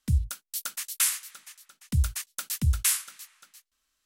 chillout beat
An ambient drum loop created on flstudio, hats have added delay
130-bpm, ambient, beat, chill-out, drum, loop